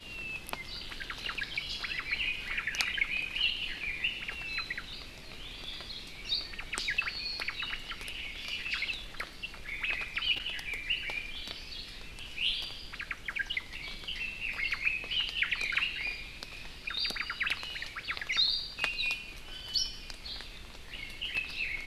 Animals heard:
Iiwi, Omao, Red-billed Leiothrix